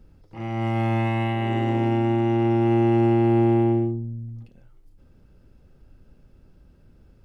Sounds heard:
bowed string instrument, musical instrument, music